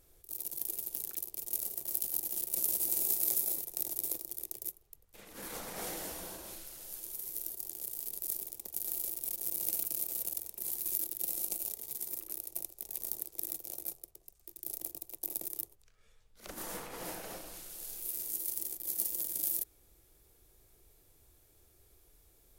gravel falling into foley pit